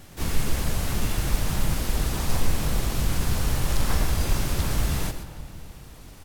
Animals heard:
Black-throated Green Warbler, Red-breasted Nuthatch